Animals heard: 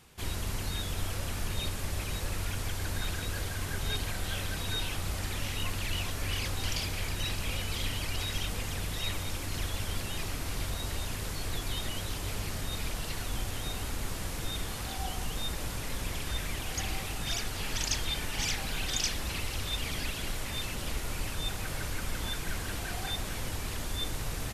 Pygmy Batis, White-browed Sparrow-Weaver